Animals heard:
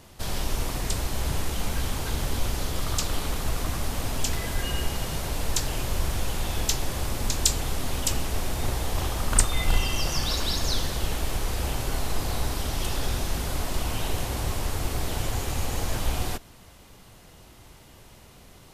Black-capped Chickadee, Chestnut-sided Warbler, Eastern Chipmunk, Red-eyed Vireo, Wood Thrush